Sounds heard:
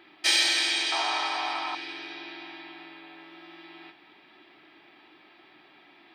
crash cymbal, cymbal, percussion, musical instrument, music